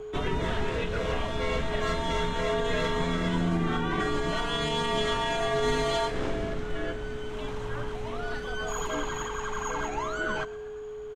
over 3 minutes of loud motorcycles streaming by revving their engines plus sirens and horns during an insane motorcade of bikes and choppers that temporarily took over streets of the Westside Highway. Sirens are not police but are from bikes in the motorcade. Includes people talking and crowd noise in the background, some distant helicopter and followed up by some very relaxing chimes in the park that's adjacent the Highway. Recorded September 2022.
This recording was done with binaural mics, and will sound best on headphones.
File was edited for fade in/out, hi pass filter